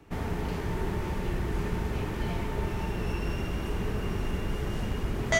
singapore-mrt3
Sounds taken from inside the Singapore MRT station
Ambient sound, train arriving, doors opening and closing, train departing.
Including the following announcements:
Going to china town or little india, catch the free SMRT link bus service.
Available on weekends and public holidays, 11am to 10pm
Please mind the platform gap
Passengers alighting
Attention please: Please do not leave your belongings unattended. If you see any suspicious looking persons or article, please inform our staff (in 4 languages: English, Mandarin, Malay and Tamil)
english, mrt, doors-closing, chime, indian, ding-dong, announcement, tamil, attention-please, bell, singapore, chinese, train, mandarin, mind-the-gap, malay